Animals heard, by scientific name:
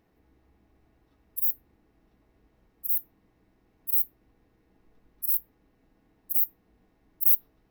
Ephippiger ephippiger